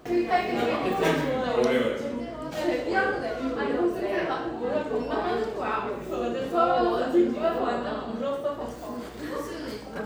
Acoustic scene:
cafe